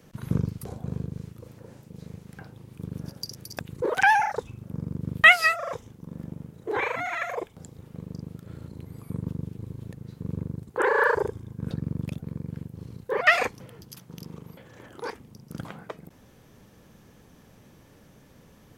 My cat Queen Felicia gives some gentle purring as well as a few happy chirps while sitting on someone's lap.
cat, cat-sounds, chirp, feline, kitty, meowing, purr